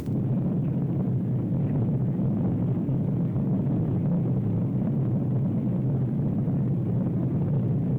Take off
Plane taking off